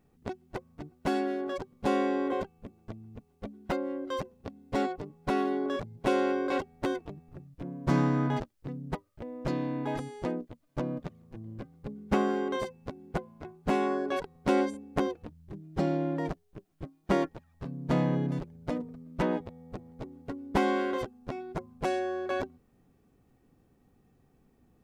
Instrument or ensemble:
acoustic guitar